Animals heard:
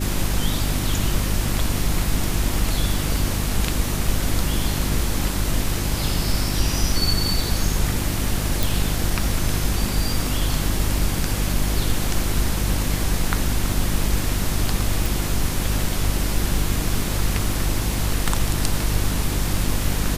Black-throated Green Warbler, Blue-headed Vireo